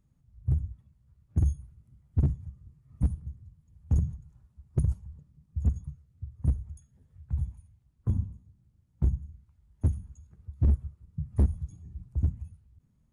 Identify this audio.
Godwalking [SLOW]
Horror, Terror, Halloween, Freaky, Atmosphere, Evil, Scary